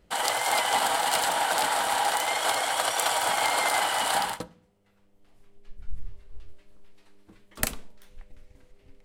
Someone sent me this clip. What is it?
This is the sound of me recording a Coffee Bean Grinder up close.
Recorded on a Tascam DR-40.